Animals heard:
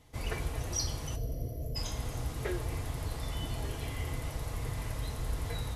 Gray Catbird, Wood Thrush